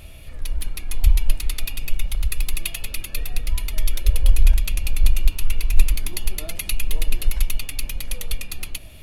Sonido llantas de bicicleta